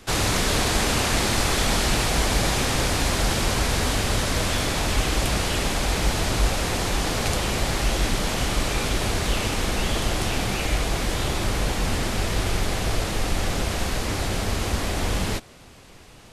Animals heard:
Scarlet Tanager